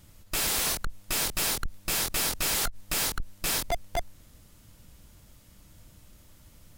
Casio pt-1 "rhumba" drum pattern
80s, casio, drumloop, loop, pt1, retro, rhumba